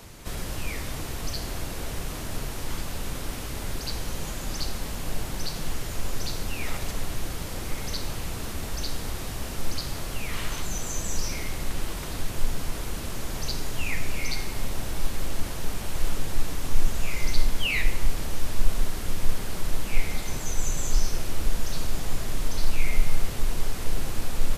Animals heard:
American Redstart, Least Flycatcher, Veery